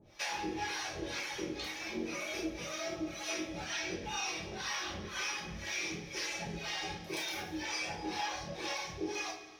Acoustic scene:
restaurant